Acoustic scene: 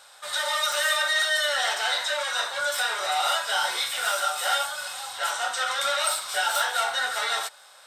crowded indoor